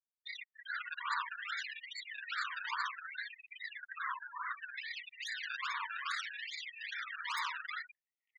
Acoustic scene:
crowded indoor